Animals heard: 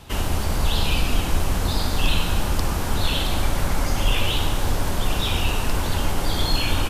Red-eyed Vireo